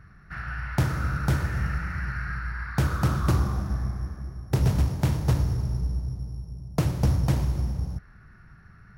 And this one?
Horror Film Score I
This is a brief sample of some horror movie style music I have been working on. I am interested in contributing things I have created to films and video games.
film, terrifying, horror, haunted, drama, fear, scary, music, terror, suspense, bakground, creepy, spooky, sinister, dark, thrill, movie, cinematic, score